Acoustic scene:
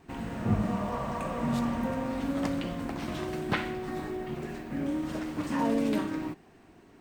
crowded indoor